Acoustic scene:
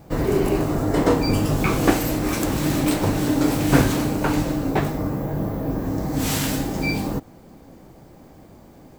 elevator